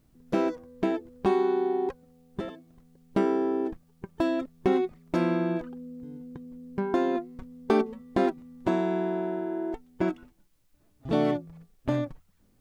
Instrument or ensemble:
acoustic guitar